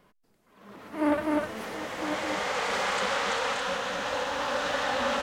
Flies swarm
buzzing, insects, flies